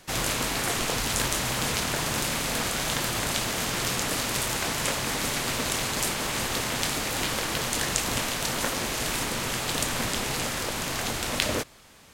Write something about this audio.
Thunder during a tropical storm. Recorded in Kuala Lumpur, Malaysia, with a Zoom H6.